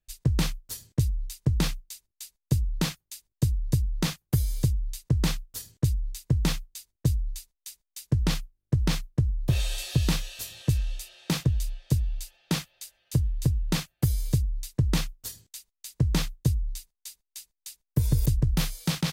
hip hop drum loop by Voodoom Prod created with Logic Pro